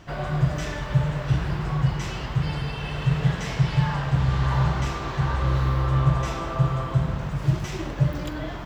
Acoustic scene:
cafe